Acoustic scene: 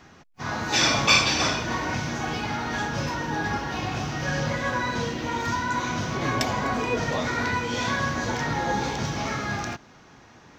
crowded indoor